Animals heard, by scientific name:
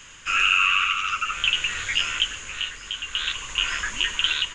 Boana bischoffi, Dendropsophus nahdereri, Leptodactylus latrans, Rhinella icterica, Scinax perereca, Sphaenorhynchus surdus